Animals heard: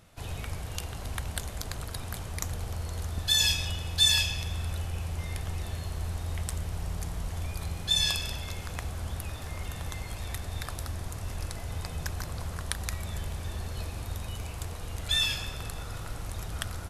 Blue Jay